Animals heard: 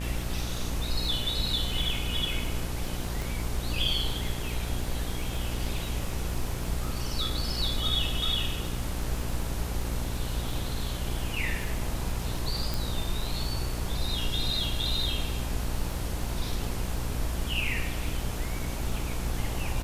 American Crow, Eastern Wood pewee, Rose-breasted Grosbeak, Veery